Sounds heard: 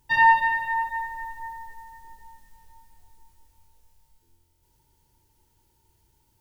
piano, keyboard (musical), musical instrument, music